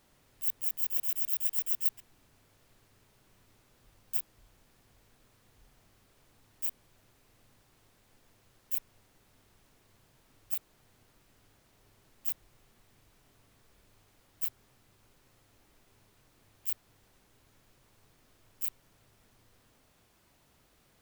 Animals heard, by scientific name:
Phaneroptera falcata